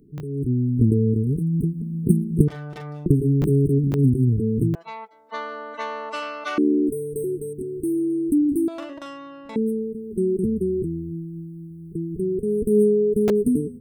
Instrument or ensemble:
acoustic guitar